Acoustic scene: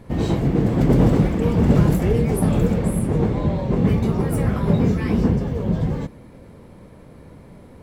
subway